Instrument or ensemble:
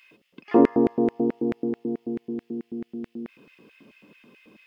electric guitar